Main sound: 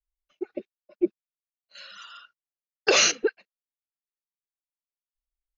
cough